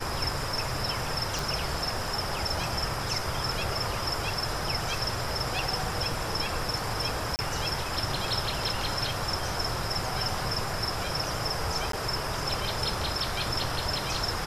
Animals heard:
Hamerkop